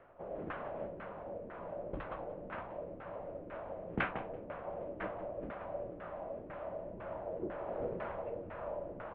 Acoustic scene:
kitchen